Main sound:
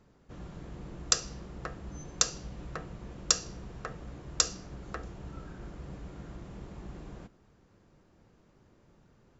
valve